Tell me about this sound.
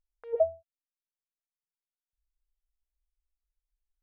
Sine Click 02
Part of a WIP library for inter-face sounds. I'm using softsynths and foley recordings.
button, interface, effect, sound, click